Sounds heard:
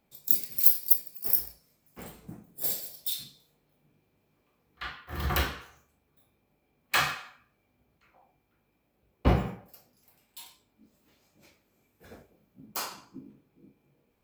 door open close, footsteps, keychain, light switch